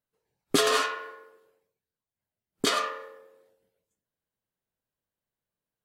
Several taps on a metalic bin used for a video game.